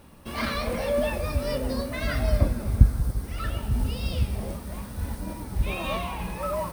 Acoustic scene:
park